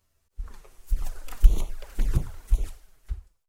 footsteps on wooden floorboards
foot, steps, floorboards